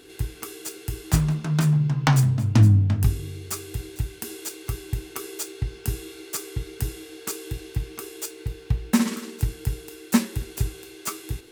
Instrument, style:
drum kit, latin